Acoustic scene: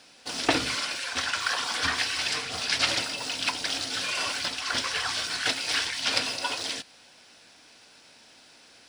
kitchen